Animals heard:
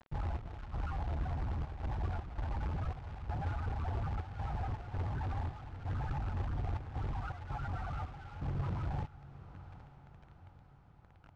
unidentified bird